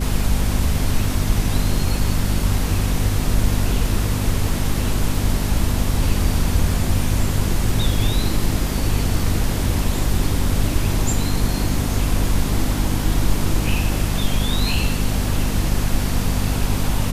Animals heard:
Black-capped Chickadee, Black-throated Green Warbler, Eastern Wood pewee, Great Crested Flycatcher